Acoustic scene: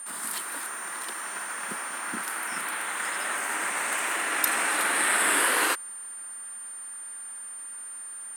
street